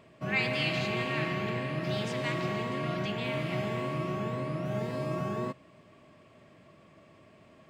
A radiation alert, most likely from a foreign country. Made in FL Studio. It was made to be the sound of a radiation alert in a factory of some sort.
distress, alarm, warning